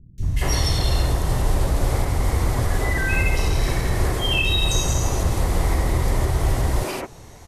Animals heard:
Wood Thrush